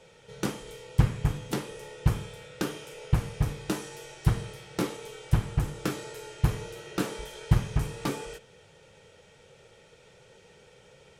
This is a drum pattern played by me for a song. It's a full mix of three microphones - one behind the kit, along with snare and kick drum mics.